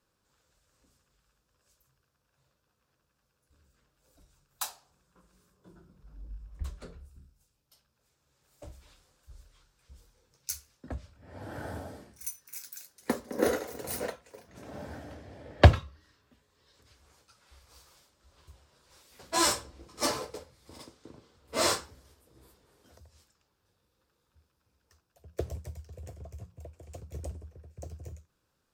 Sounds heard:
door open close, footsteps, keyboard typing, keychain, light switch, wardrobe drawer open close